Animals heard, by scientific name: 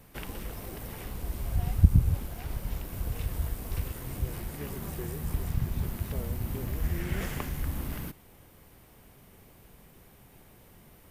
Roeseliana roeselii